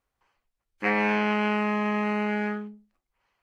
Part of the Good-sounds dataset of monophonic instrumental sounds.
instrument::sax_baritone
note::G#
octave::2
midi note::32
good-sounds-id::5259